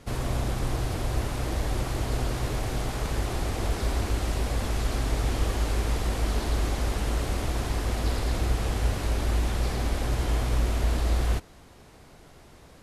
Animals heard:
American Goldfinch